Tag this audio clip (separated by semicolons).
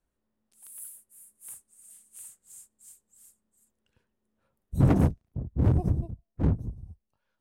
snigger; male; laughter; laugh; titter; snort